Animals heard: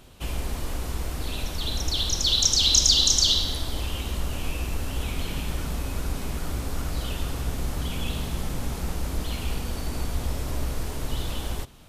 Black-throated Green Warbler, Ovenbird, Red-eyed Vireo, Scarlet Tanager